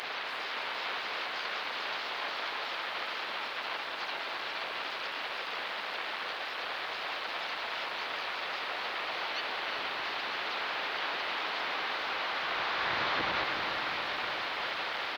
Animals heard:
Eurasian Skylark, Hawaii Amakihi